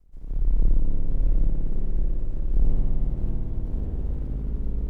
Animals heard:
Ovenbird